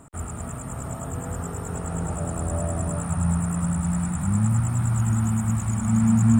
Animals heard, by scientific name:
Gryllodes sigillatus